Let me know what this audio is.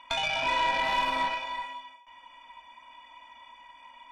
Ableton Game Sound Effects 09 02 2015 23
made in ableton live 9 lite
- vst plugins : Alchemy
you may also alter/reverse/adjust whatever in any editor
please leave the tag intact
game sound effect sfx games effects 8bit 16bit classic sample
16bit, sfx, effects, sample, effect, classic, sound, games, 8bit, game